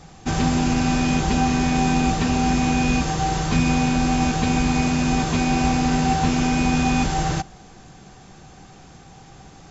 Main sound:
slide rail